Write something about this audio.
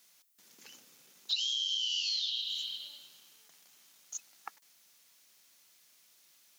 High pitch gym whistle.
Loud, Gym, Whistle, Sound, Foley